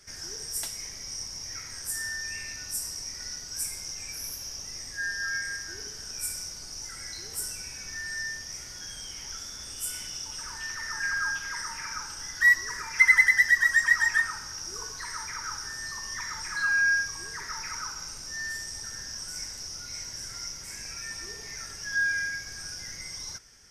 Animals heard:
Amazonian Motmot, Black-faced Antthrush, Black-spotted Bare-eye, Hauxwell's Thrush, Plain-winged Antshrike, Thrush-like Wren, White-throated Toucan, unidentified bird